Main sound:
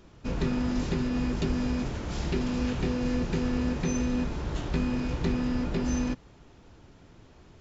slide rail